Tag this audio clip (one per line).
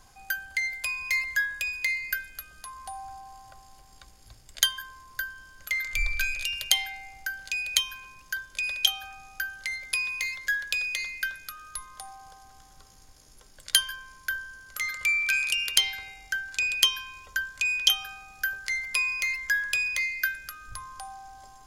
zoom
music
black
ballet
swan
foley
h1
dancer
box